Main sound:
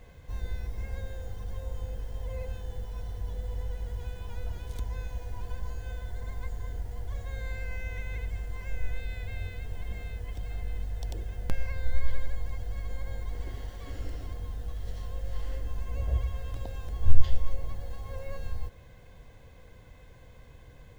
mosquito